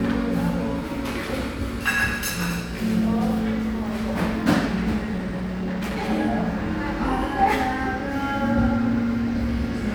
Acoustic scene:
cafe